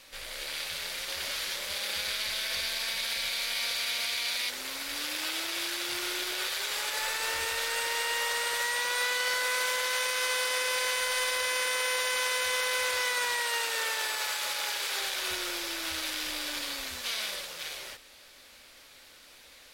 Unfiltered recording of a rotary tool being turned on and revved up and down through its several speeds